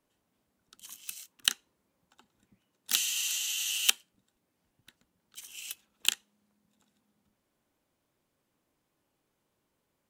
Old film camera shutter
The shutter of a really big old Technika film camera. The shutter speed was set to 1 second.
OWI, camera-shutter, film, film-camera, long-exposure, old-camera, sfx, shutter, sound-effect, technika